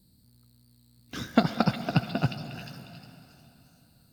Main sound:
laughter